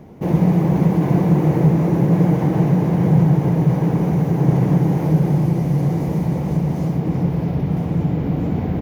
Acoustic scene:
subway